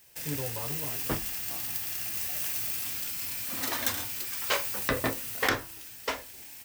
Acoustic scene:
kitchen